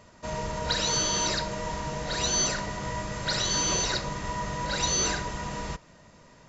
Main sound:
slide rail